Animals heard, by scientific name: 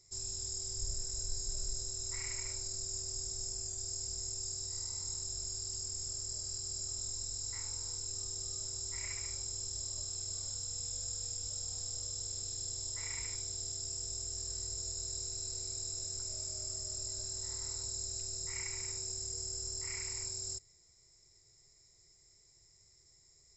Boana albopunctata